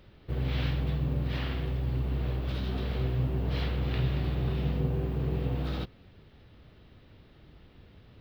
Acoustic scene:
elevator